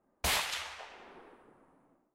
Centerfire Rifle Gun Shot 02
Centerfire rifle gun shot!
If you enjoyed the sound, please STAR, COMMENT, SPREAD THE WORD!🗣 It really helps!
attack, centerfire, fire, firing, game, gun, hunt, rifle, shot, sniper, sniper-rifle, target, trenches, warfare, weapon